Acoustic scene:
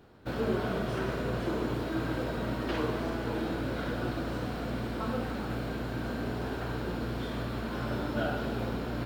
subway station